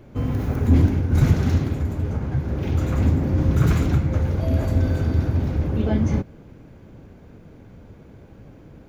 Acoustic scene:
bus